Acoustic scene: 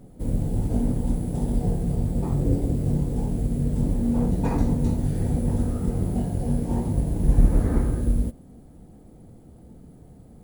elevator